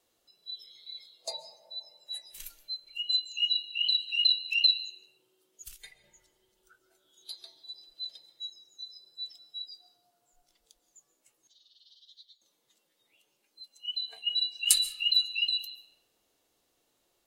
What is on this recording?
A Great Tit are singing in the winter around the bird feeding.
Mikrophones 2 OM1(line-audio)
Wind protect Röde WS8